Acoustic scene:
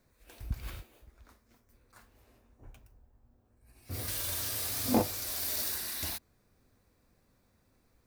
kitchen